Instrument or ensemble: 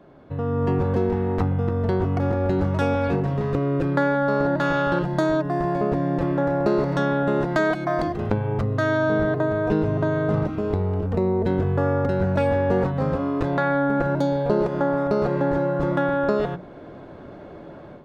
acoustic guitar